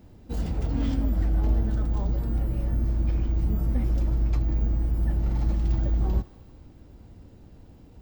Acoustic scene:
bus